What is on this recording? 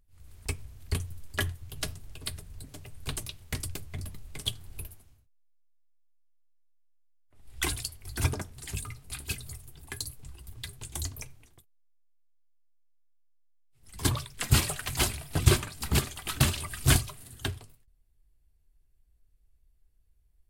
1 swimming pool
splash of water